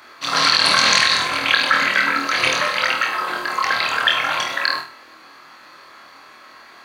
Kitchen-Sink-Drain-6
This is a stereo recording of me draining my kitchen sink. I filled my sink about half full (it is a dual, stainless steel sink). It was recorded with my Rockband USB Stereo Microphone. It was edited and perfected in Goldwave v5.55. I pulled the stopper from the sink, and within 5-8 seconds, a vortex forms, and the rest is history! This is gotta be one of my top 10 clearest recordings yet! Enjoy.
drain, gargle, glub, plug, plughole, sink, sqeal, squeally, vortex